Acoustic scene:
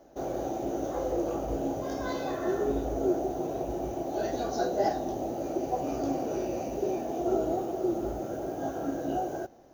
park